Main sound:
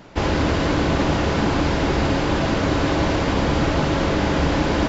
fan